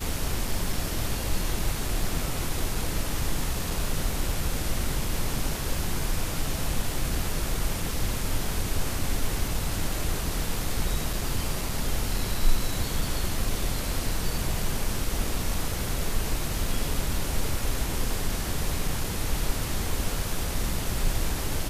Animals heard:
Winter Wren